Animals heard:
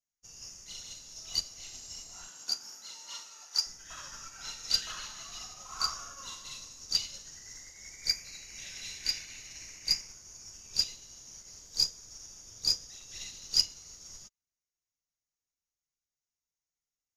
Black-faced Antthrush, Buff-breasted Wren, Cobalt-winged Parakeet, Mealy Parrot, Plumbeous Antbird